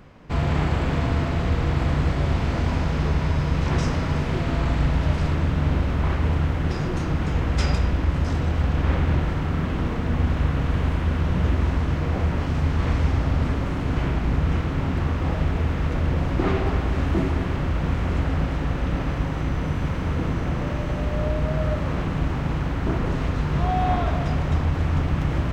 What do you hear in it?
Construction Site Sound - Take 3
atmospheric, loud, general-noise, atmosphere, background, ambience, atmos, construction, rumble, white-noise, ambient, soundscape, site, atmo, background-sound, ambiance